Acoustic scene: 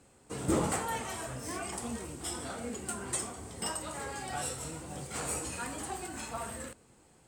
restaurant